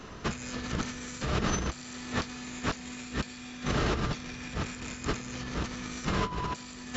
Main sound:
slide rail